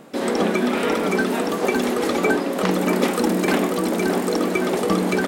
Mixture of a recording at a train station (Utrecht Centraal Station, The Netherlands) and the playing of a kalimba. Recorded with a ZoomH1.